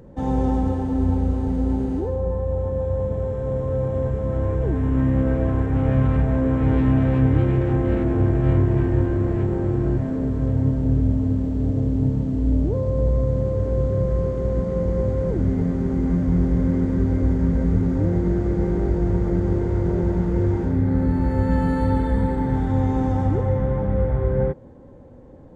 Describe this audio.
Rogue Planet (mystery ambient)
Pure pad-driven ambient score for extraterrestrial sights and wonders
dark, space, drone, underscore, suspense, atmosphere, ambient, downtempo, instrumental, sci-fi, pad, mysterious, mystery, chillout, soundtrack, music, atmospheric, cinematic, ambience, relaxing